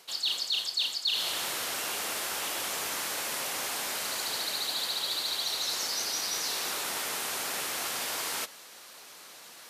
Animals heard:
Chestnut-sided Warbler, Ovenbird, Pine Warbler